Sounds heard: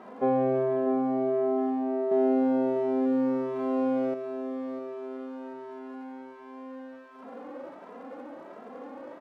keyboard (musical), musical instrument, music